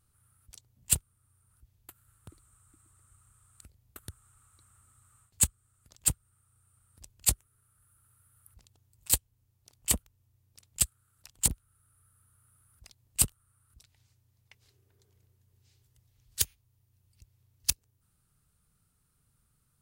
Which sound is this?
lighter burn gas flintstone flint